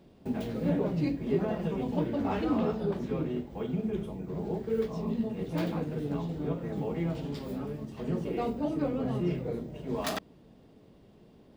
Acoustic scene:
crowded indoor